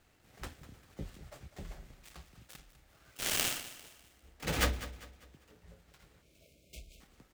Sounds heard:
footsteps, window open close